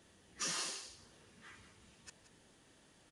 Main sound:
sniff